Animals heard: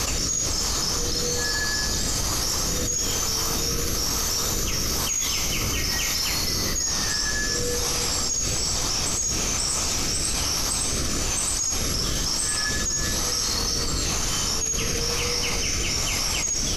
Cinereous Tinamou, Gray-fronted Dove, White-winged Becard, unidentified bird